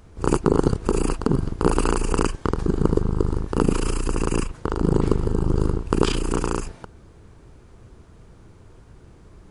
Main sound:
cat meow